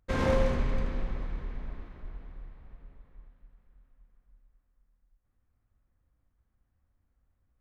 Epic Warning Hit 01
Attack, Cinematic, Creepy, Effect, Epic, Hit, Horror, Mystery, Scary, Sci-Fi, Spooky, Warning